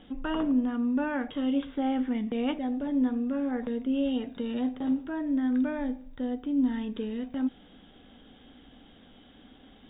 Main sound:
mosquito